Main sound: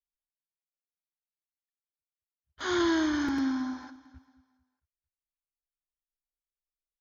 sigh